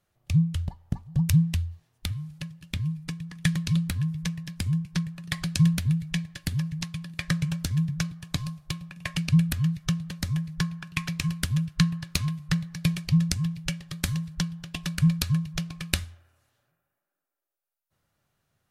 Just a short loop of my udu